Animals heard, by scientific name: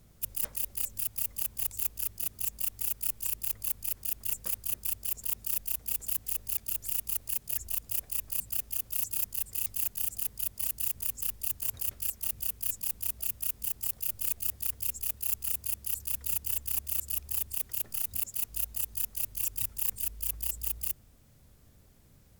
Vichetia oblongicollis